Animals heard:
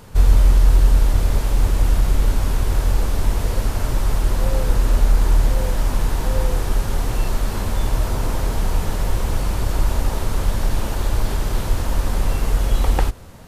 Hermit Thrush, Mourning Dove